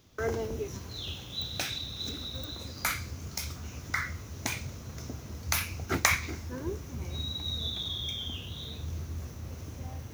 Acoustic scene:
park